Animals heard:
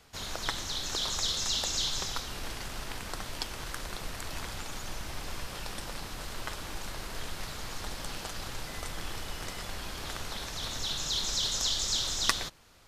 Golden-crowned Kinglet, Hermit Thrush, Ovenbird